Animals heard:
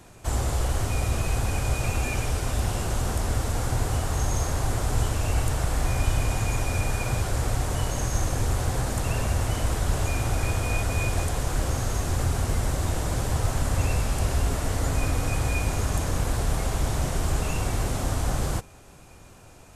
Black-capped Chickadee, Tufted Titmouse